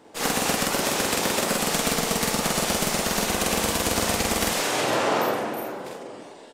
Authentic M60 Firing
This is a real M60 machine gun being fired.
Fire, Gun, Gunshot, Machine, Shot